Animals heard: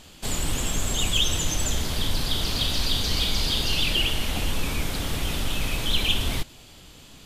Black-and-white Warbler, Ovenbird, Red-eyed Vireo, Rose-breasted Grosbeak